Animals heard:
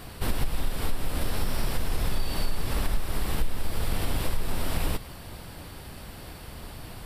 Black-throated Green Warbler